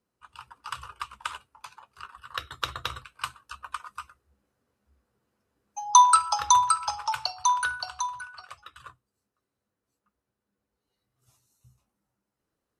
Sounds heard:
keyboard typing, phone ringing